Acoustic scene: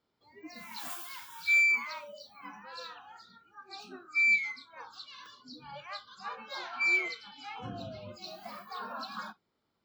residential area